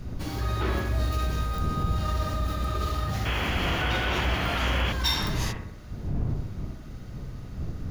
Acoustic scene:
restaurant